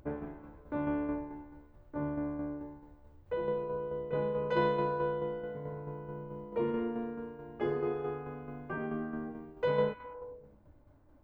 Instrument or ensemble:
solo piano